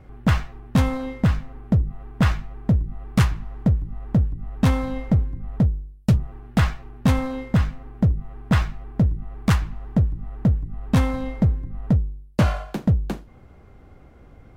Asian Claps Intro 1
a bit of nepali taste is here in this English sounds. Hope you like it. I will try to create for you.
a, nice, nepal, nepali, mix, like, surely, beats, loop, will, ruben